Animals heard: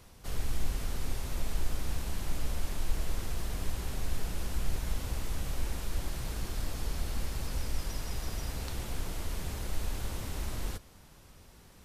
Dark-eyed Junco, Yellow-rumped Warbler